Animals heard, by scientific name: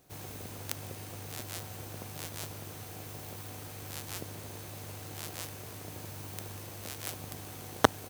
Incertana incerta